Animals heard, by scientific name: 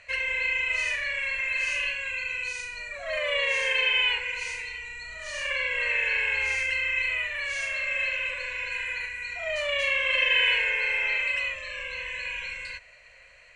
Adenomera diptyx, Dendropsophus nanus, Leptodactylus podicipinus, Physalaemus albonotatus